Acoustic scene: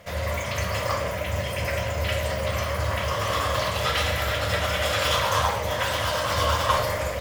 restroom